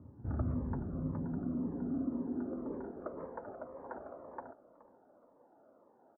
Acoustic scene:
car